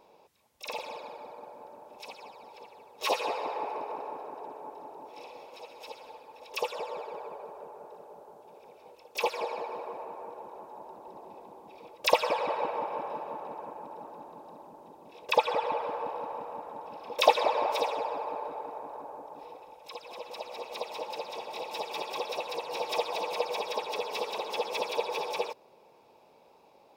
zubetube2-plucking
I have an old toy called a Zube Tube which is a cardboard tube with a plastic cup in each end and a long spring stretched between the cups. When you shake the tube it makes the weirdest sounds! In this recording I am reaching through a hole in the side of the tube and plucking the spring with my finger.
tube, sci-fi, sound-effect, weird, spring